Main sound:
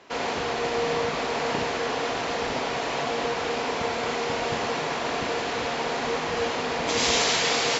fan